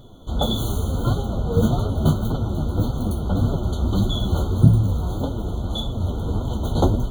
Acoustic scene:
bus